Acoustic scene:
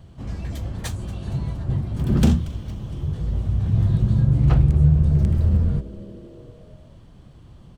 bus